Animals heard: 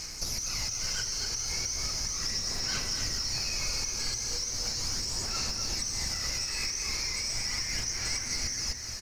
Dusky-throated Antshrike, Gray-fronted Dove, Hauxwell's Thrush, Paradise Tanager, Red-bellied Macaw